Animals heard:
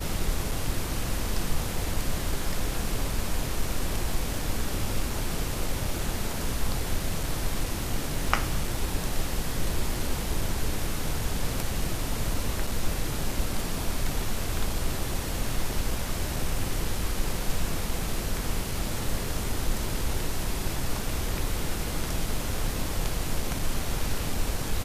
Yellow-rumped Warbler